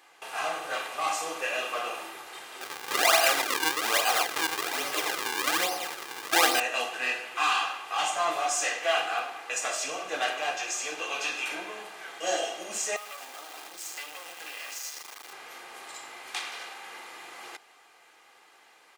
MTA Platform Announcement in Spanish
NYC subway platform, MTA announcement in Spanish (IRT line, downtown, likely Chambers Street Station).
*Rights to use the announcement portion of this audio may need to be obtained from the MTA and clearance from the individual making the announcement.